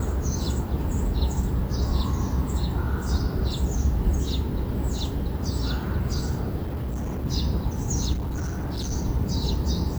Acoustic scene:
residential area